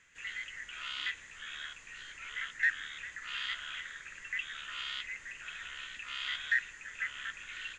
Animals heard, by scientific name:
Boana bischoffi, Scinax perereca